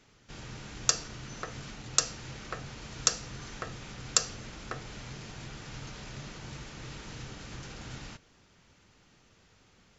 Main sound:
valve